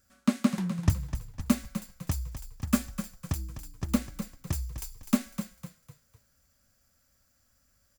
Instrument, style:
drum kit, rock